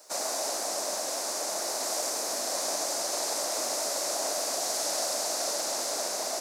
Ano Nuevo Pacific Coast Waves
Crashing waves recorded Ano Nuevo State Park at Franklin Point, California